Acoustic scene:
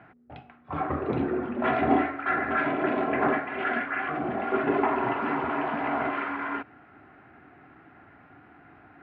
restroom